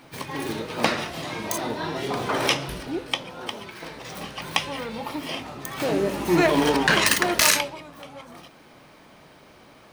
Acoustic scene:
restaurant